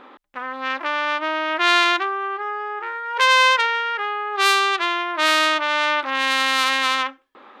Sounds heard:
trumpet, brass instrument, musical instrument, music